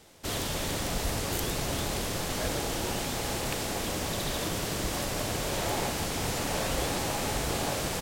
Bees and bumblebees are buzzing arround microphon
bumblebee, nature, people, bees, garden, insects, field-recording, buzzing, birds, summer